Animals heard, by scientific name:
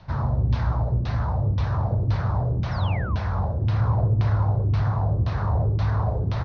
Magicicada cassini